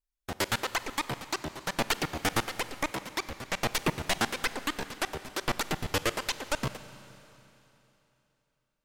Arpio5 Synth Arpeggiator